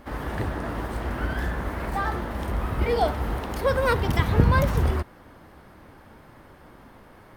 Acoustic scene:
residential area